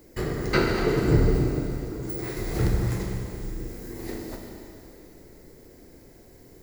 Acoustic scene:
elevator